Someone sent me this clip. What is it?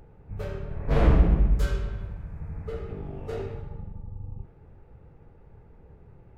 Battub Clanking v2
made of two Sounds:
1.Hitting bathtub inside and outside with my Fist, recorded with a ultra cheap microphone Unit of my MP3 Player.
2. Simple Synth
+ Reverb
bathtub, eerie, metallic, clanking